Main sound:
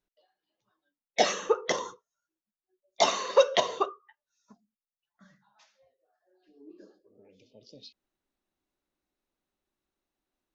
cough